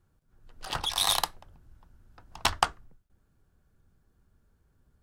Squeaky metal bolt lock.